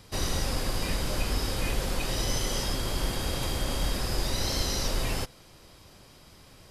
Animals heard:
unidentified bird